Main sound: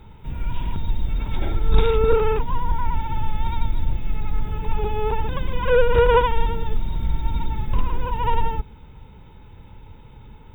mosquito